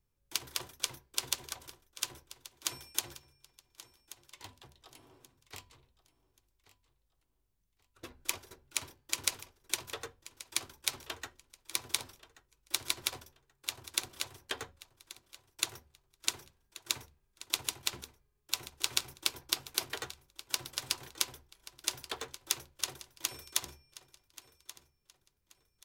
Kirjoituskone, vanha, mekaaninen / An old manual typewriter, 1970s, typing, bell at the end of the line, typewriter carriage return by hand, manual paper roll (Triumph Matura 300)
Kirjoituskone Triumph Matura 300 1970-luvulta. Paperi rullataan koneeseen, kirjoitusta. Kello, pling, ilmoittaa rivinvaihdosta, vaihto käsin. Lopussa paperi rullataan pois koneesta.
Paikka/Place: Suomi / Finland / Helsinki
Aika/Date: 19.06.2000